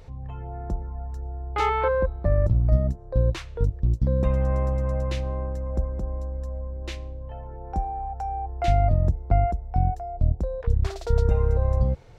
Smooth 68.2 CM
These loops are a set of slow funk-inspired jazz loops with notes of blues overlaying a foundation of trap drums. Slow, atmospheric and reflective, these atmospheric loops work perfectly for backgrounds or transitions for your next project.